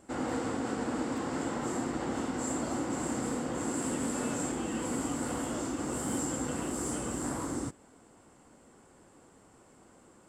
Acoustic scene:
subway